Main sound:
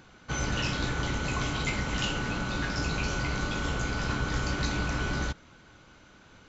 pump